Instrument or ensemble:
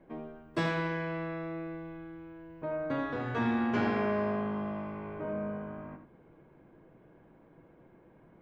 solo piano